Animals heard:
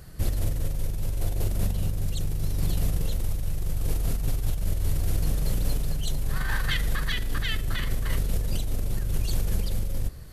Erckel's Francolin, Hawaii Amakihi, House Finch